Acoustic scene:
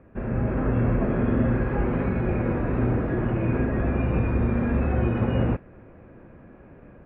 subway station